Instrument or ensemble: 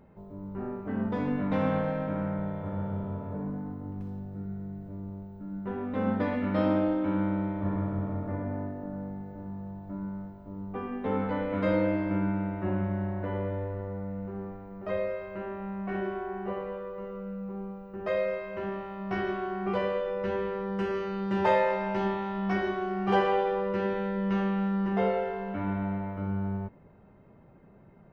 solo piano